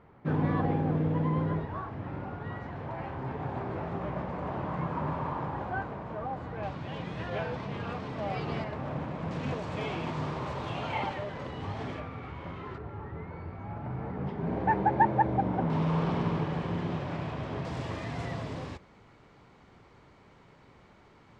Sound from within crowd watching the "Ride in a Monster Truck" exhibition, with sparse dialogue as truck moves around, roaring and fading in and out.